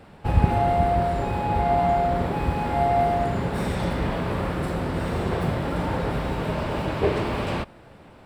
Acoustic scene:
subway station